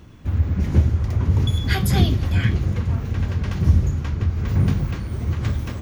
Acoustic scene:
bus